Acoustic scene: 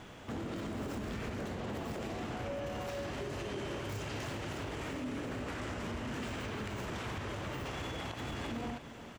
subway station